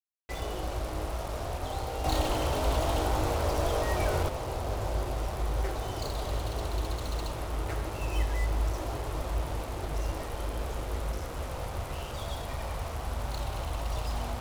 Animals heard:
Belted Kingfisher, Eastern Kingbird, Wood Thrush